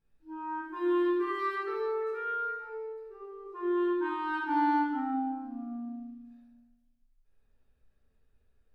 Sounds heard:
wind instrument and woodwind instrument, musical instrument, music